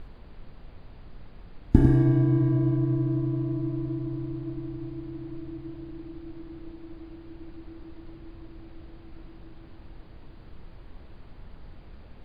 20180408 Oven rack
bell-like, clang, experiment, experimental-percussion, hit, kitchen-items, metal, metallic, onesounperday2018, oven, steel, ting